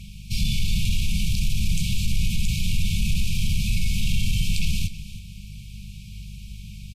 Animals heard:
Hermit Thrush